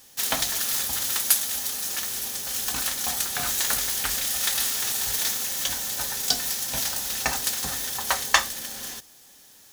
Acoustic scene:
kitchen